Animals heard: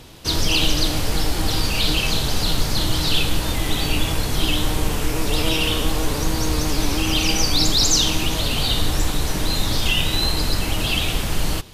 Chestnut-sided Warbler, Eastern Wood pewee, Ovenbird, Red-eyed Vireo